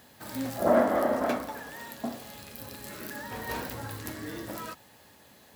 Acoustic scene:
restaurant